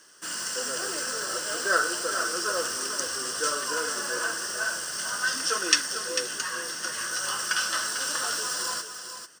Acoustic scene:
restaurant